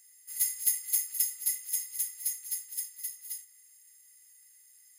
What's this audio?
Hand sleigh bells recorded with spaced DPA4040.
Fade in and out.